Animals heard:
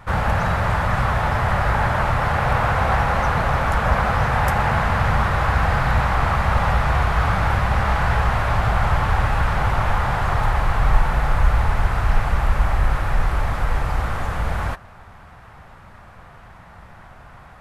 American Goldfinch